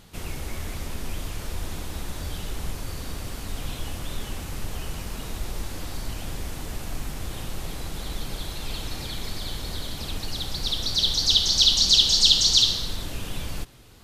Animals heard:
Ovenbird, Veery